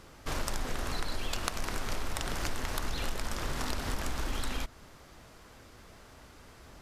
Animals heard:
Red-eyed Vireo